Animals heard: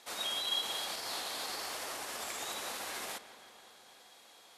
Eastern Wood-Pewee, Wood Thrush